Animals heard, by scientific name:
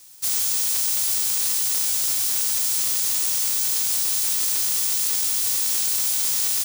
Chorthippus biguttulus